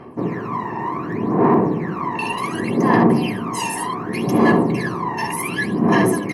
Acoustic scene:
car